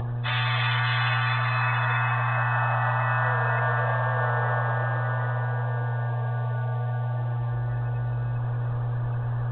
Evolver cymbal 1
metallic, smith, hihat, evolver, closed, dave, dsi